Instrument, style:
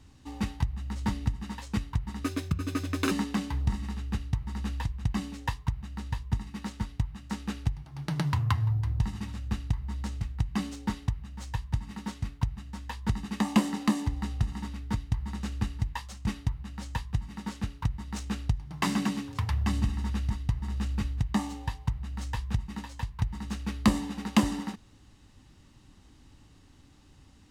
drum kit, latin